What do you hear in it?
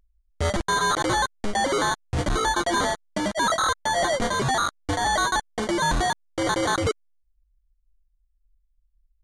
Bending Voice
Made with dblue Glitch VST and some other
voice, glitch, alien, bending